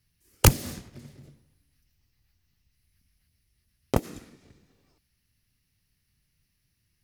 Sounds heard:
fireworks, explosion